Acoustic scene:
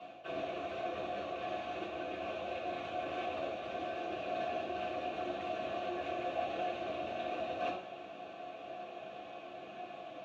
park